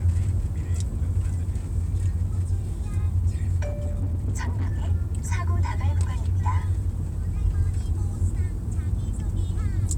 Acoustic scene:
car